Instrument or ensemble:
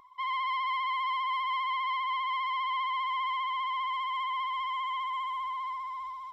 oboe